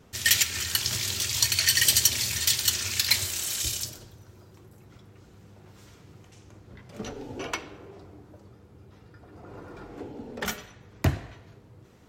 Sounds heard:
cutlery dishes, running water, wardrobe drawer open close